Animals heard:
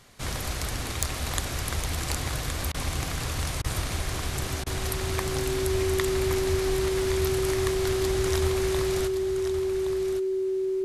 Cedar Waxwing